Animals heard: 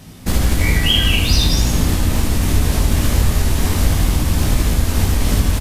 Swainson's Thrush